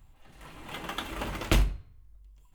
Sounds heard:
sliding door, slam, door, domestic sounds and home sounds